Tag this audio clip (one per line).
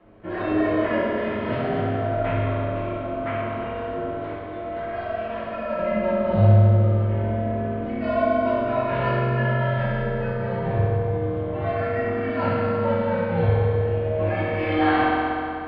Baptist
catholic
Celebes
Christian
church
congregation
field-recording
holy
Minahasan
Minister
prayer
priest
raspy
religion
religious
singing
Sulawesi
voice
worship